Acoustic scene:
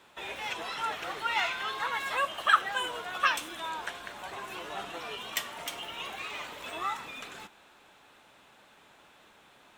park